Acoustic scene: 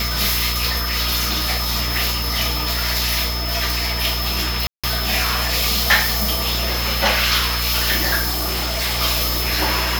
restroom